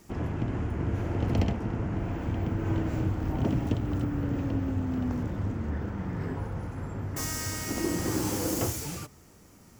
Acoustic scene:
bus